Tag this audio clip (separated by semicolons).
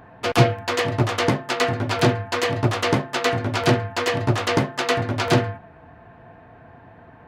Foundation; Doll; Indian; Tabla; Drums; Kalsi; Percussion; Bhangra; Drumming; Dohl